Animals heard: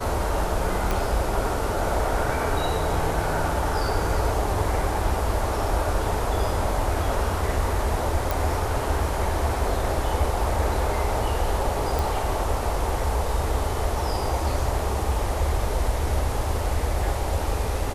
unidentified bird